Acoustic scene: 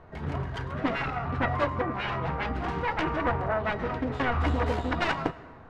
crowded indoor